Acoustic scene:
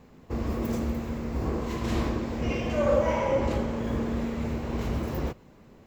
subway station